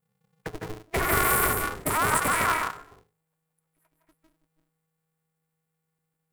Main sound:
cough